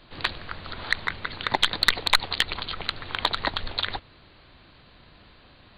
A badger eating peanuts. I have no idea why anyone would want this! :) Maybe you need authentic animal eating sounds? I live in a forest, and I leave peanuts out for the local badgers. They are very noisy eaters.